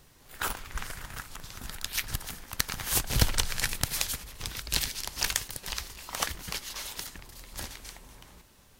crumbling-paper
bag, crumbling, paper